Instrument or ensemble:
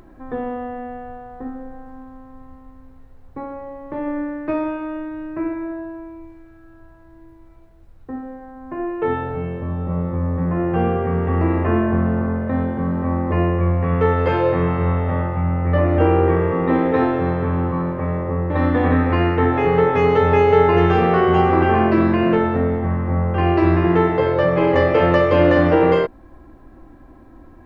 solo piano